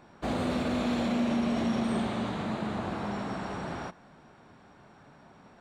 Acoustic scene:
street